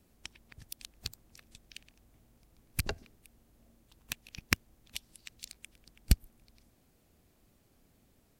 USB Cable Connect And Disconnect (Plug)
Connecting and Disconnecting USB Mini connector to my Sansa.
cable, connect, disconnect, interaction, interface, plug, unplug, usb